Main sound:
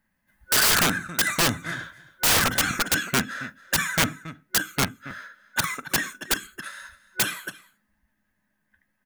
cough